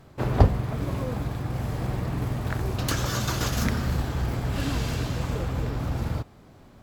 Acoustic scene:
street